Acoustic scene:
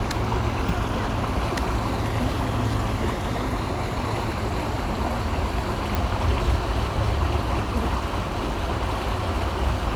park